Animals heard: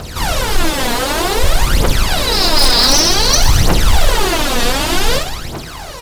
Magnolia Warbler